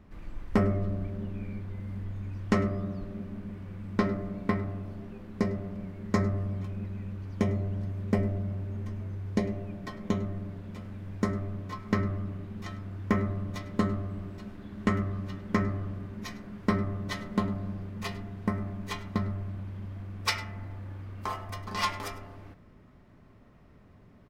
05 metal kicks fast
me kicking in a huge metal structure up in a mountain + distant birds and ambiance.